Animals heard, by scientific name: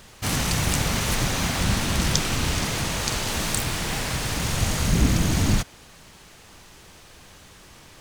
Pteronemobius heydenii